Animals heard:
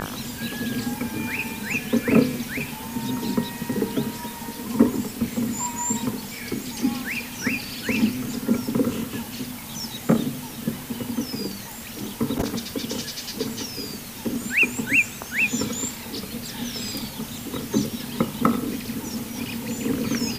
Mariqua Sunbird, Red-cheeked Cordonbleu, Rufous Chatterer, Slate-colored Boubou